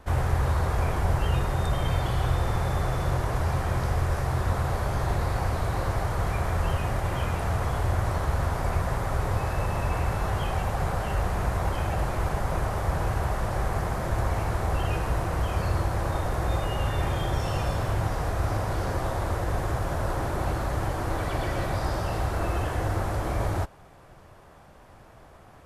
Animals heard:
American Robin, Song Sparrow, Wood Thrush